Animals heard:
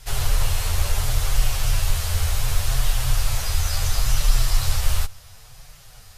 Nashville Warbler